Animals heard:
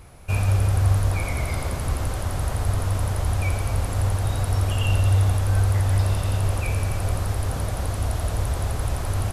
Baltimore Oriole